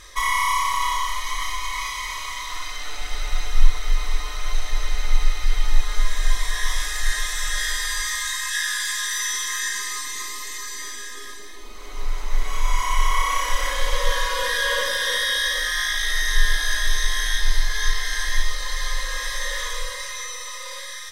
I processed a ringtone that I made with a granular resynthesis application. Ambient Grains.